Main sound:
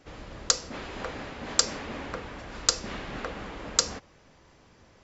valve